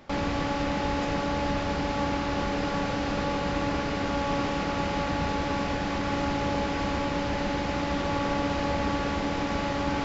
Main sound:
fan